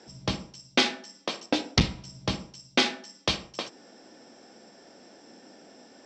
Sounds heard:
drum kit, percussion, musical instrument, music